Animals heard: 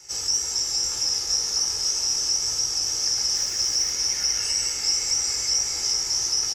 Buff-breasted Wren, Cinnamon-throated Woodcreeper, unidentified bird